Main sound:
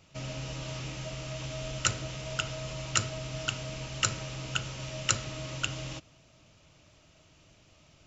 valve